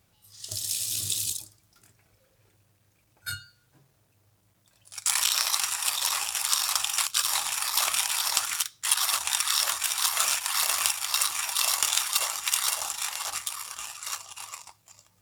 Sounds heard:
coffee machine, cutlery dishes, running water